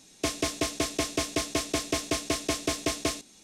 Amen Snare - Eighth Notes
Amen snare fill
snare-rush, snare, fill, roll, amen